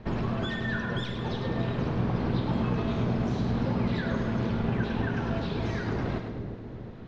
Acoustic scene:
park